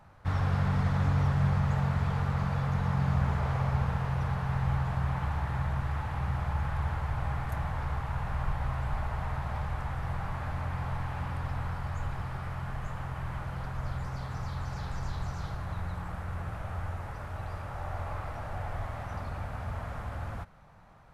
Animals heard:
Gray Catbird, Ovenbird, unidentified bird